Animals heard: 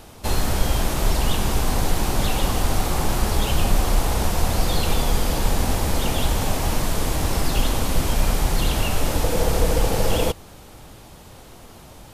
Eastern Wood pewee, Red-eyed Vireo